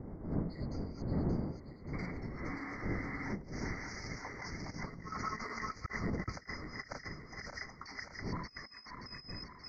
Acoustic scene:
elevator